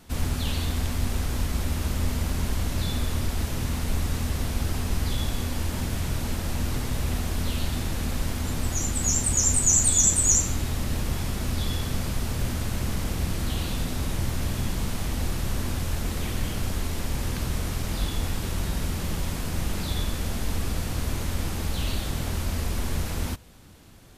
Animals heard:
Black-and-white Warbler, Black-capped Chickadee, Blue-headed Vireo